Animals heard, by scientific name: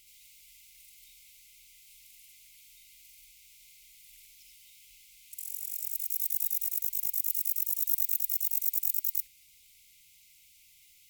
Bicolorana bicolor